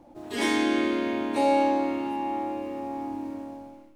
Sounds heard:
harp, musical instrument, music